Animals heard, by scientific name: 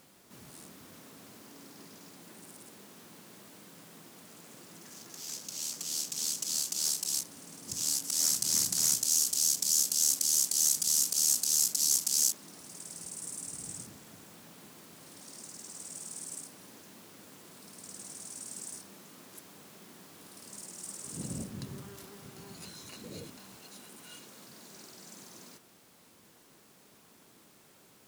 Chorthippus mollis